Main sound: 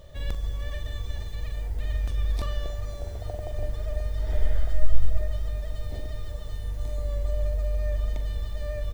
mosquito